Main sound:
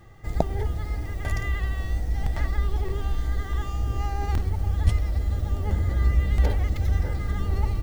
mosquito